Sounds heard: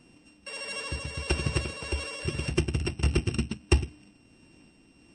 keyboard typing, phone ringing